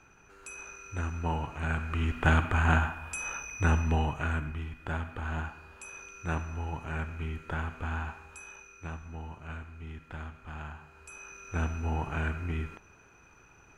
bell-short
Me chanting Namo Amitabha with bell between chants.